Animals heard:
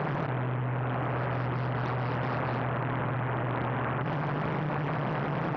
Black-capped Chickadee